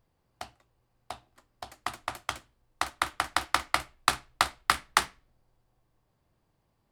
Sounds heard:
computer keyboard, typing, domestic sounds and home sounds